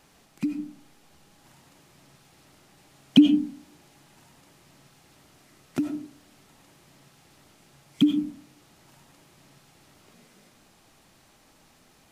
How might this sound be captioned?
Four takes at the beginning of the plopping of a small bottle with a cork lid being opened, then shaking the bottle slightly to hear the liquid inside.